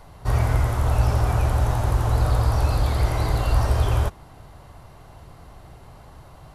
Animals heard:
Common Yellowthroat, Gray Catbird